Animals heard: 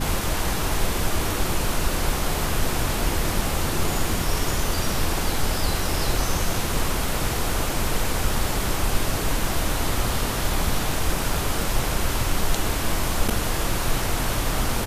Black-throated Blue Warbler, Brown Creeper